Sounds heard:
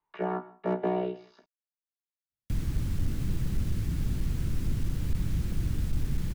speech, human voice